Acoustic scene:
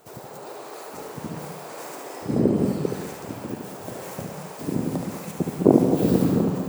residential area